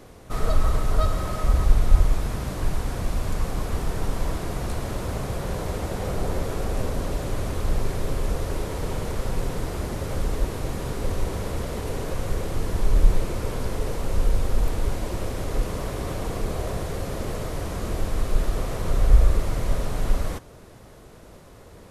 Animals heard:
Canada Goose